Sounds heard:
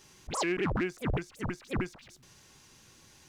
scratching (performance technique), musical instrument, music